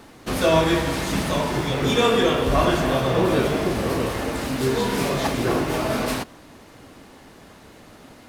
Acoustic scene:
cafe